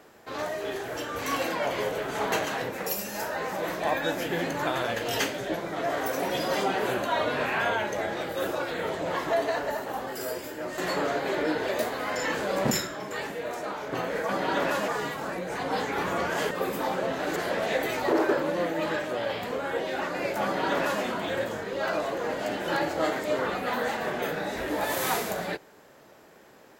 Bill's Cafe in San Jose, California during the busy Sunday brunch time slot.
Simply recorded with my Samsung S8 phone. I was mainly curious to see what the spectrum of frequencies looked like, because it was comically loud in there.
atmo, atmosphere, background-sound, ambiance, kitchen, restaurant, ambient, noise, atmos, soundscape, fx, atmospheric, background, cafe, amb